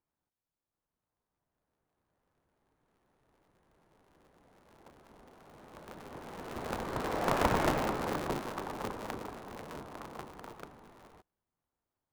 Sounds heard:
car passing by, engine, car, motor vehicle (road), vehicle